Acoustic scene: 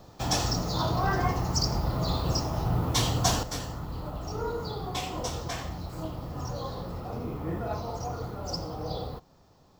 residential area